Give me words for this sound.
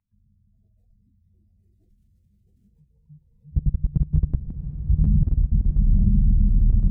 Following the Events
Triple OSC transformed notes with echo effect.
Mixed in Audacity.
ambient, wave, events, evil, darkwave, scorn, bass, fx, raw, following, ambiance, dusk, effect, osc, cavern, cavernous, modulate, odds, darkness, glitch, dark, sorrow, dull